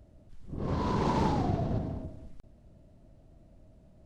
Incoming mortar 3
Sound of an incoming mortar round